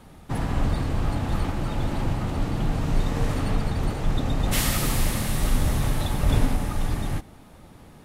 Dans un bus au Mexique
In a car in Mexico